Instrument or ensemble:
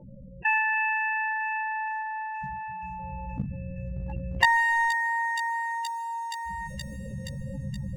electric guitar